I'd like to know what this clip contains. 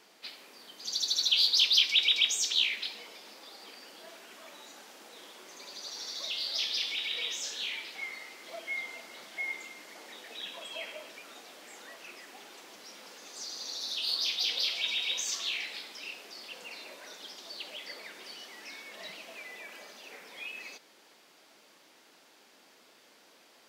Ukraine forest atmo in May
Forest near river in central Ukraine in May, with birds and dogs barking far far away.
ambience, bird, birds, birdsong, field-recording, forest, morning, nature, spring